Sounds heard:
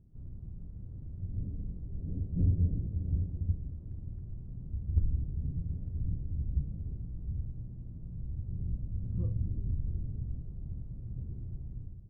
thunder, thunderstorm